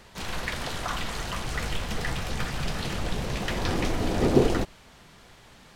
Thunderstorm in Phoenix Arizona. The rain from the roof is being collected in a large plastic container, which is why its so loud. Recorded on an Edirol R4 using Rode NT4.